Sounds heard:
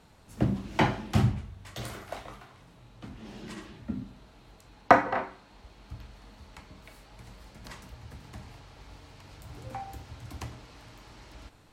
keyboard typing, phone ringing, wardrobe drawer open close